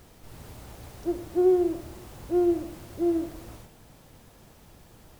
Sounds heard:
bird, wild animals, animal